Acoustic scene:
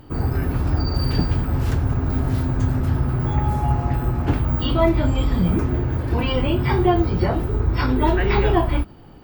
bus